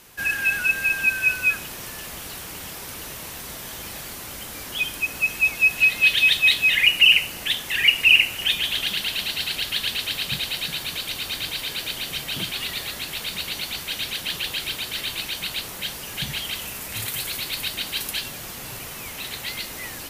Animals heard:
Common Bulbul, Sulphur-breasted Bushshrike